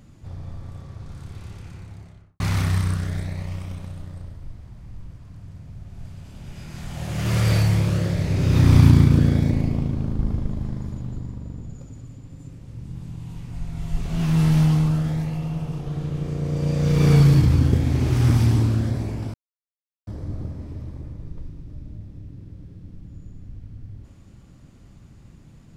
Motorcycles passing by recording using a Zoom H2